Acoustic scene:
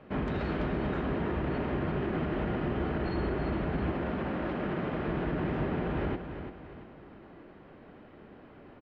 subway